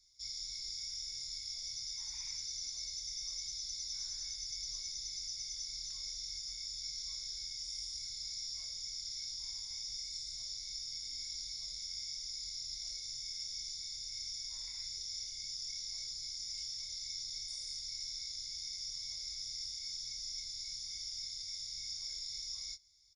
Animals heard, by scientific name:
Boana albopunctata, Physalaemus cuvieri